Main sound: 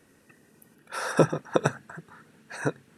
laughter